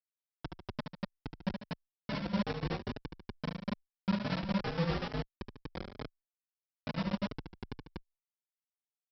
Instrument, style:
drum kit, rock